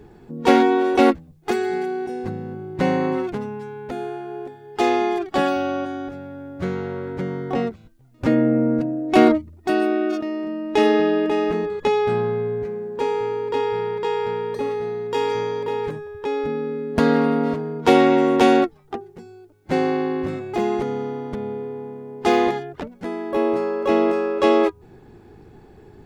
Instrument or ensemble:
acoustic guitar